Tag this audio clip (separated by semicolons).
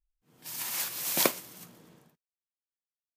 Bag; Effect; Foley